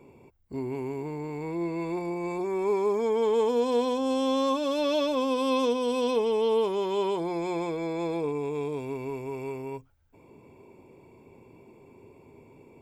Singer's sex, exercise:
male, scales